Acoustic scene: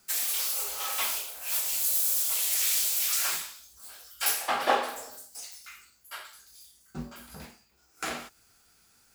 restroom